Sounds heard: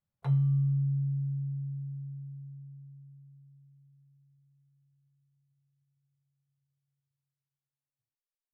keyboard (musical), musical instrument, music